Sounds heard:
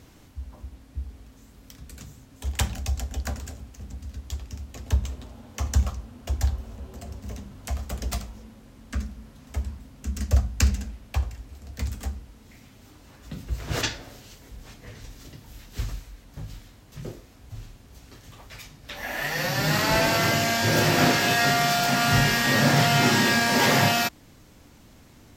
footsteps, keyboard typing, vacuum cleaner